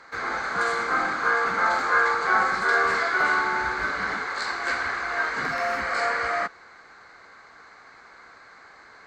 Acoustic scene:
cafe